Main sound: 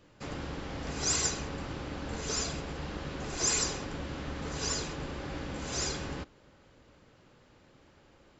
slide rail